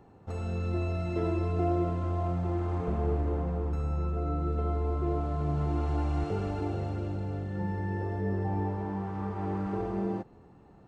Drops, track with nice and warm sound. It can be perfectly used in cinematic projects. Warm and sad pad. Plugins Sylenth 1, Massive, Zebra 2. BPM 70. Ableton 9. 8 Midi Channels. You will have fun.
Music & Project Files: DOWNLOAD
ambient, atmospheric, chill, chillout, classical, deep, downtempo, drone, electronic, emotional, experimental, instrumental, melodic, music, piano, relax, space